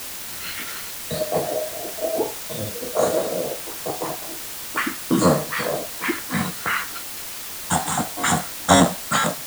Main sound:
throat clearing